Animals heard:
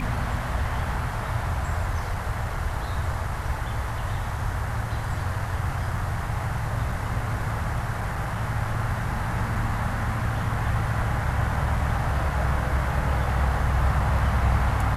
Gray Catbird